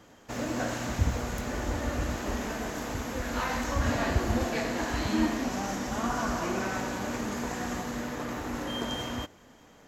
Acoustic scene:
subway station